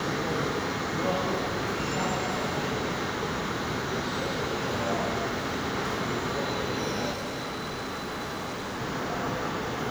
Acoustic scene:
subway station